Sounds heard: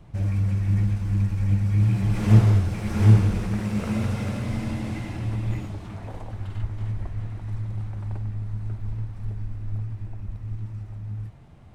truck, motor vehicle (road), vehicle